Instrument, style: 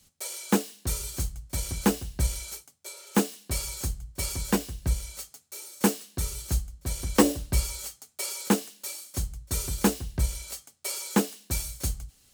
drum kit, hiphop